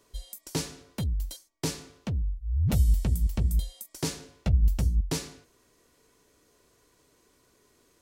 Dew Void DubStep 138bpm
138bpm Dubstep main beat, programed using reason, redrum and NN-19, Hits Taken From various Collected Sample Packs and cuts